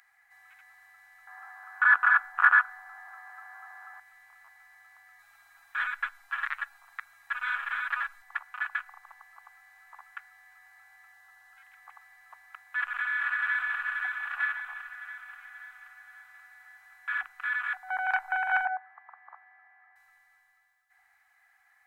Console of spacecraft with whirring and bleeps. Made on an Alesis Micron.